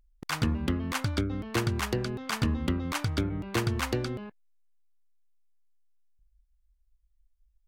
I used a blues base to do this loop, I highly recommend to change the bpm's to achieve a better result
If you use this piece I'd love to see your work!